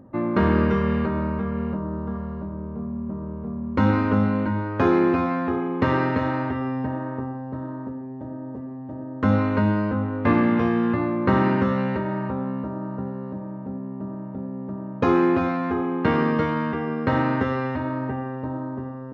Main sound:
piano